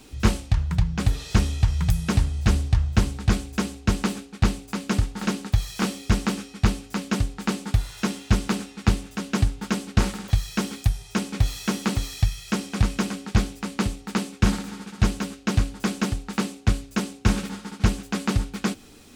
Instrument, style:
drum kit, jazz